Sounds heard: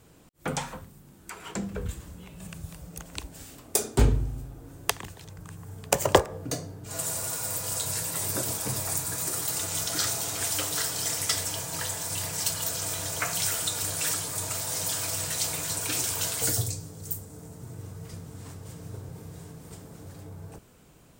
door open close, light switch, running water